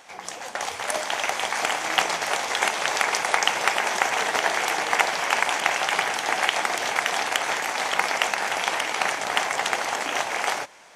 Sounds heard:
applause, human group actions